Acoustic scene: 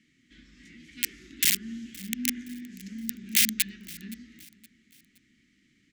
crowded indoor